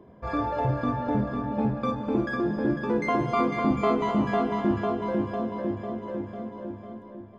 A sound I made in MetaSynth using the spray paint tool and sine waves. 30-Bpm,harmonic minor.
ambient, electro, electronic, FX, MetaSynth, synth